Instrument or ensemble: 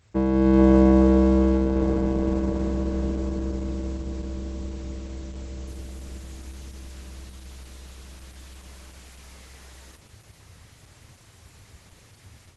fm piano